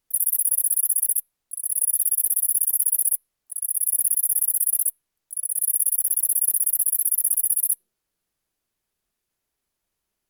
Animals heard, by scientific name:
Calliphona koenigi